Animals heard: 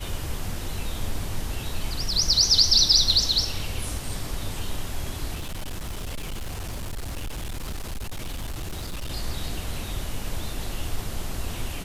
Chestnut-sided Warbler, Mourning Warbler, Red-eyed Vireo